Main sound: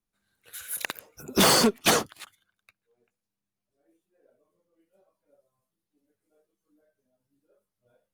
cough